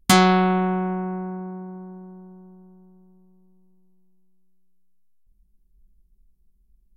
Celtic Harp -F# 3
All sounds are created with the pluck-.function of audacity.
I modified the attack phase, changed some harmonics with notch-filter and
Lowpass.
For the pluck noise I used a bandpass- filtered white noise.
Harp, Ethnic